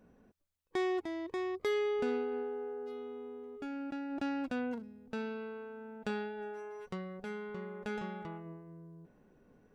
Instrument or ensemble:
acoustic guitar